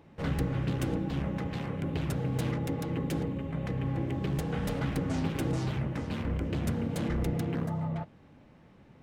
action game music by kk
sinister, suspense, dramatic, terrifying, thrill, background-sound, anxious